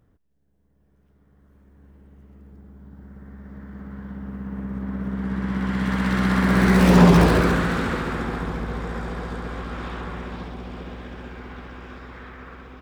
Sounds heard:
car passing by, engine, truck, motor vehicle (road), vehicle, car